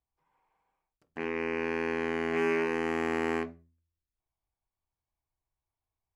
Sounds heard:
wind instrument and woodwind instrument, musical instrument, music